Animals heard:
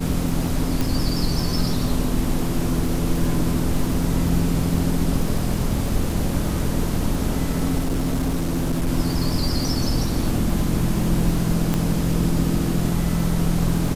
Dark-eyed Junco, Yellow-rumped Warbler